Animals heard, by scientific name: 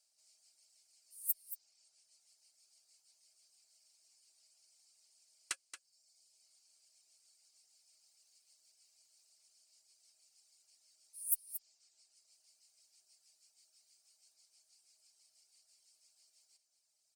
Poecilimon affinis